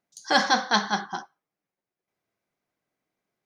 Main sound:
laughter